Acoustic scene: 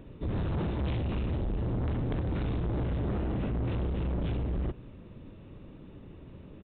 elevator